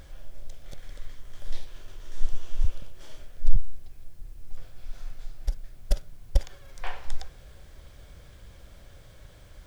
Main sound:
mosquito